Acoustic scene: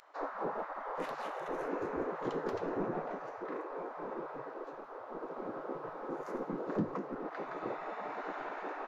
car